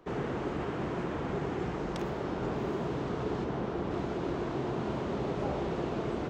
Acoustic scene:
subway